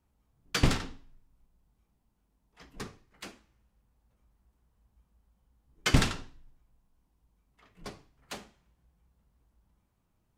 Door Open and Close, Lock
Closing, door, Flat, lock, locking, Metal, Opening, unlocking